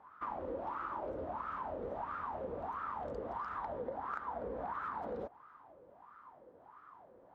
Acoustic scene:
residential area